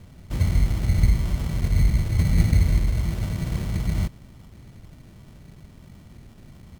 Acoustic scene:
car